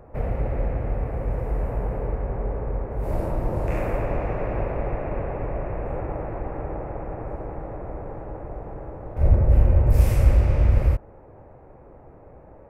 Explosion Simulation
Explosion sound created using a Zoom H1 and tempering with metal fibers near the mic capsules. Added Verb and Pop Compression for better flexibility. Wouldn't mind some credit, Thank you. :) Stay tuned for more audio effects. Due note that they will improve.
tnt, boom, echoe, uncompressed, nuke, kaboom, explosive, explosion, shot, bang, artillery, anti-matter, shotguns, gun, bomb